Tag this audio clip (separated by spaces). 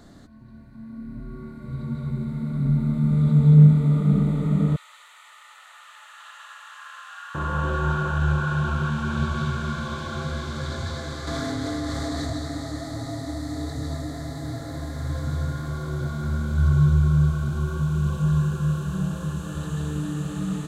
atmos lost soundscape atmosphere space ambient nappes texture